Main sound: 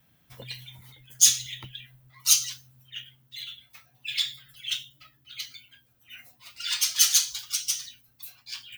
cough